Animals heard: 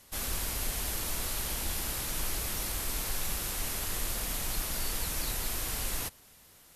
Eurasian Skylark